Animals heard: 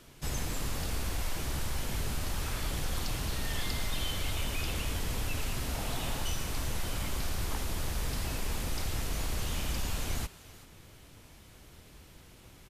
American Robin, Black-and-white Warbler, Hermit Thrush